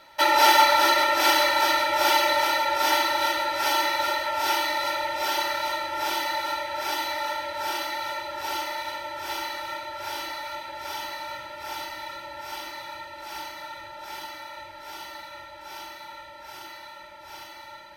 Delayed Cinematic Bell 2
An echoing climax effect with multiple filters applied.
Delay and reverb added in Audacity.
echo, delay, epic, climax, ring, effect, cinematic, bell, trailer, ringing, transition, reverb